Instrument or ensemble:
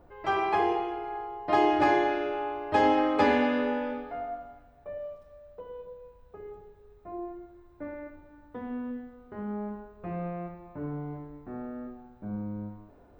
solo piano